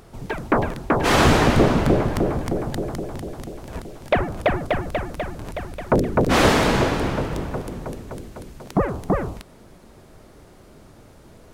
Noise & FM Hit
Modular Recording Of a Doepfer 9U Modular Synth
Noise -> Vactrol LoPass Gate
FM -> Vactrol Lopas Gate
Sequenced and controled by semi Random sequencer
Spring Reverb
Bell, Burst, doepfer, FM, modular, Noise, noodle, spring-reverb, Synth, Synthetic, Synthetizer, west-coast-synthesis